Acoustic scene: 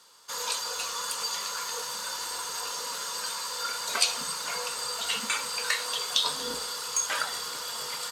restroom